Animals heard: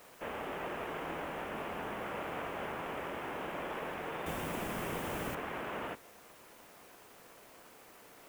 Winter Wren